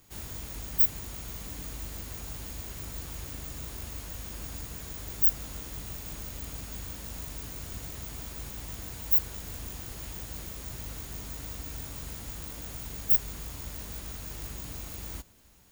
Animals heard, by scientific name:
Steropleurus brunnerii